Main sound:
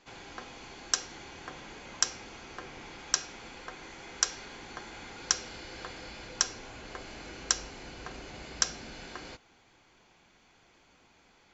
valve